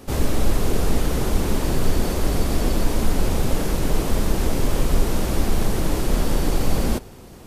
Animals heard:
Dark-eyed Junco